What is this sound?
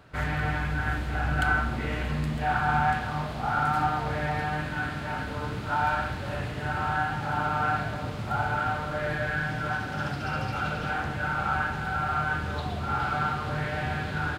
SEA 3 Thailand, Bangkok, Wat Bowonniwet buddhist Temple, Chants from Loudspeakers (binaural)
Buddhist chants (from loudspeakers) in Temple Wat Bowonniwet in Bangkok/Thailand
City ambience at background, Workers passing at 3m05s,
binaural recording
Date / Time: 2016, Dec. 30 / 16h54m